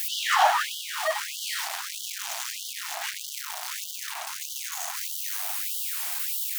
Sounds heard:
laughter, human voice